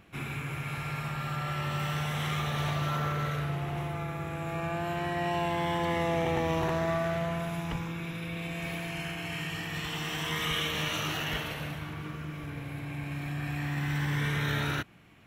snowmobiles pass by various